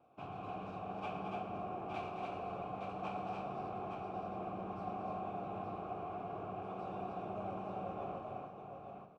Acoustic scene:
bus